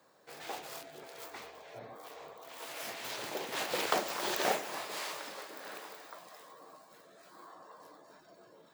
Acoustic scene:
elevator